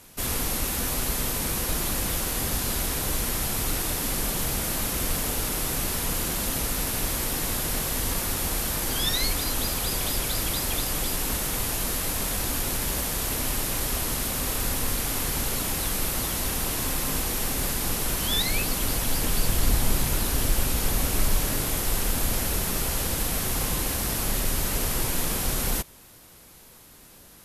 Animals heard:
Hawaii Amakihi